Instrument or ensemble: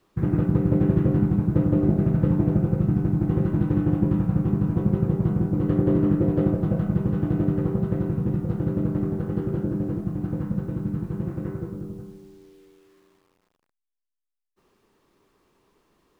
timpani